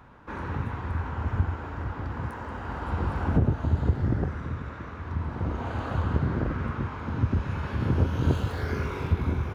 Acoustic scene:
street